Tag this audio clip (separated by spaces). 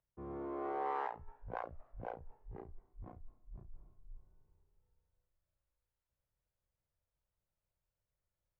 bass sounddesign